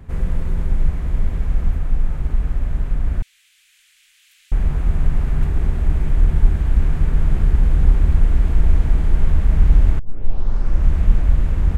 Ford Mustan pulling away on asphalt, tyres screeching // Ford Mustang, lähtö asfaltilla, renkaat ulvovat
Starting motor, pulling away on asphalt tyres screeching, some driving, fade out.
Recorded inside of a car.
Käynnistys autossa, lähtö renkaat ulvoen asfaltilla, ajoa mukana vähän matkaa, häivytys. Nauhoitettu auton sisältä.
Paikka/Place: Suomi / Finland / Nummela.
Aika/Date: 1990.